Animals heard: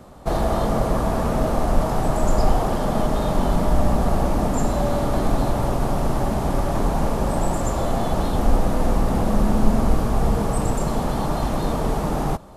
Black-capped Chickadee